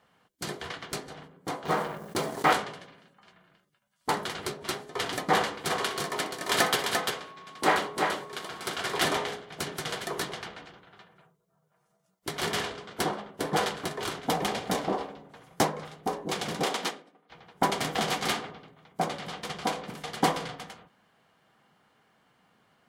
Duct impacts
Shaking and banging a large empty metal box.